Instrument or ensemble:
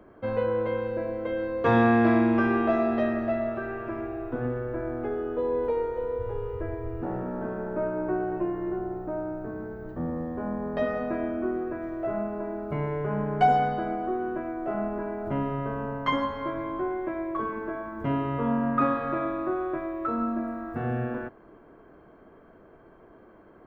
solo piano